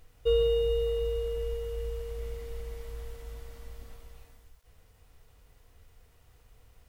Michelsonne 70 Bb3 f
multisample pack of a collection piano toy from the 50's (MICHELSONNE)
collection, michelsonne, piano, toy